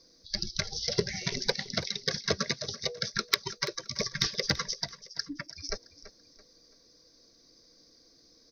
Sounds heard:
computer keyboard, typing, domestic sounds and home sounds